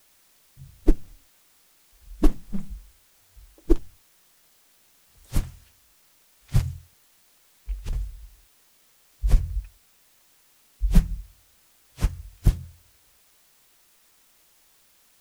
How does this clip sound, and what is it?
Sons produzidos pela movimentação rápida de uma baqueta de bateria e de um cabo de vassoura, captados por um Neumann TLM103(Condensador, Cardioide); pertencente à categoria de Sons Humanos, de acordo com a metodologia de Murray Schafer, dentro do tema de sons de combate ou luta.
Gravado para a disciplina de Captação e Edição de Áudio do curso Rádio, TV e Internet, Universidade Anhembi Morumbi. São Paulo-SP. Brasil.